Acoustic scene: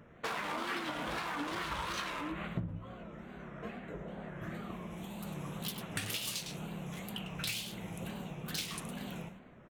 restroom